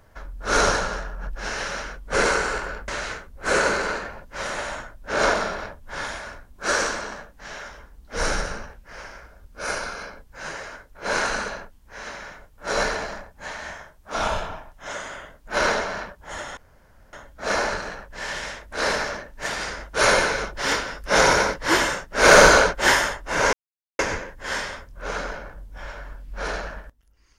Man breathing - 3
A man breathing deeply.
Recorded with an Alctron T 51 ST.
{"fr":"Respiration Masculine - 3","desc":"Un homme respirant profondément.","tags":"respiration masculine homme humain corps efforts sport"}
body, human, sport, efforts, breathing, man, masculine